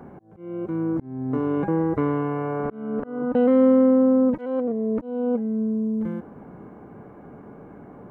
Dmajor folktheme 90bpm
chords, Dmajor, guitar, guitar-chords, rhythm-guitar